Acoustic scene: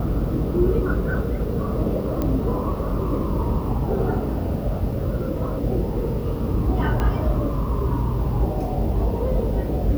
residential area